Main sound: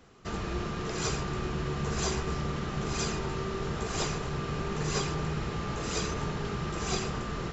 slide rail